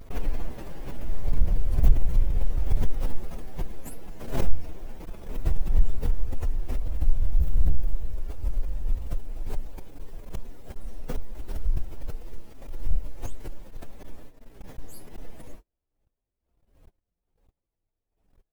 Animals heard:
Hawaii Amakihi